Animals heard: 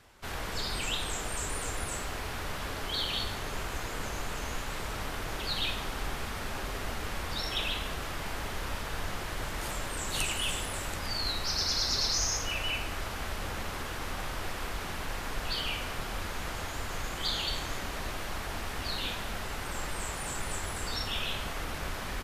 Black-and-white Warbler, Black-throated Blue Warbler, Blackburnian Warbler, Red-eyed Vireo